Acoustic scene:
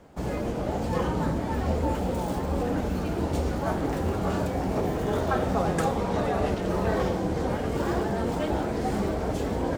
crowded indoor